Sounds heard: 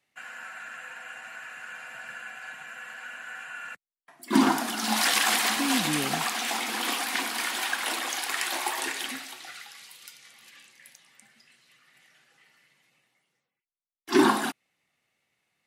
toilet flushing